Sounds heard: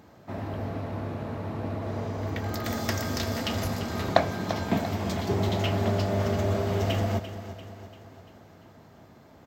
footsteps, microwave, phone ringing, running water